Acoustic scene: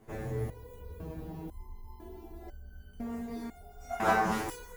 elevator